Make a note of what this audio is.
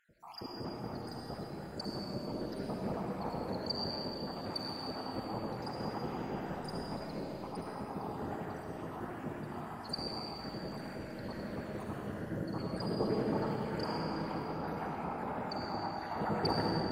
crickets around motorway
Autumn. Chirr of crickets near the motorway. Noise of passing cars.
Recorded at 2012-11-02.
cars, chirr, city, crickets, noise, street, town